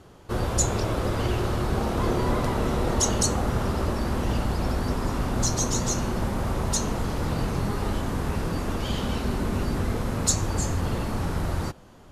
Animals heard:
Rufous-capped Warbler